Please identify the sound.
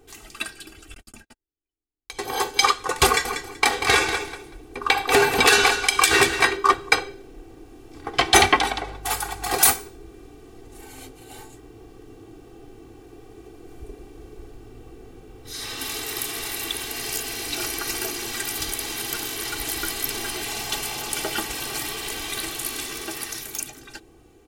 Kitchen.Dishes.Sink.Fussing
Me fussing in my friend's kitchen. Plates being scraped, stacked and clinking at close proximity. Includes Cutlery and glasses as well. Water running lightly at first, then off, then with more pressure. Recorded on a Zoom h4.
cutlery-clinking, Washing-dishes